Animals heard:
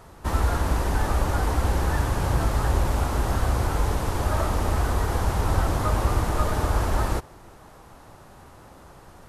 Canada Goose